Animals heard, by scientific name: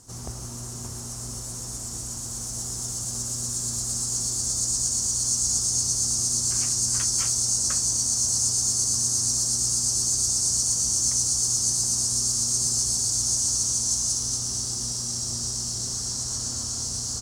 Neotibicen linnei